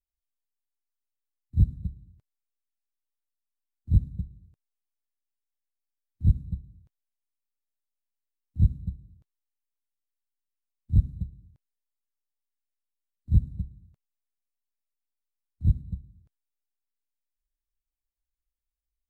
Heart beating slowly (26 bpm)
cor, corazon, heart